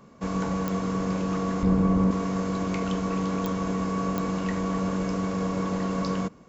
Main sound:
pump